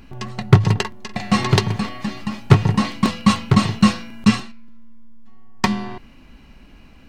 ragga percussion, just like the name. how ironic!
reggea, dub, percs, percussion, ragga